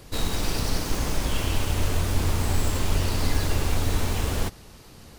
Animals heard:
Black-throated Blue Warbler, Wood Thrush